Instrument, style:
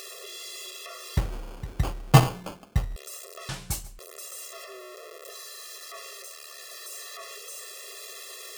drum kit, rock